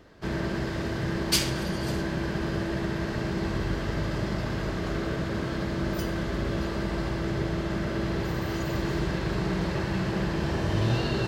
concrete saw and gennie ashford
what more can you ask for? A beautiful, clear, quiet, hot summer day and then all of a sudden some workmen are digging up the road. Sounds of a concrete saw and a generator.
construction, roadworks, saw, generator